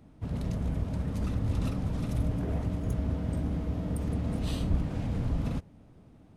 combi taxi from Cape Town central taxi rank to Observatory (part 1: gaadjie, yimalini? setting off)
street, taxi, south-africa, urban, field-recording, cape-town